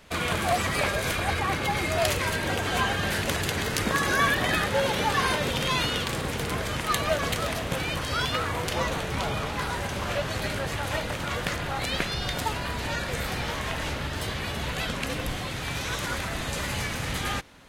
Soundwalk at sunday around India Gate and surrounding fields.